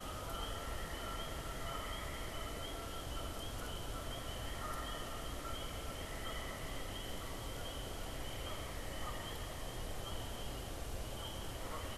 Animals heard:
Canada Goose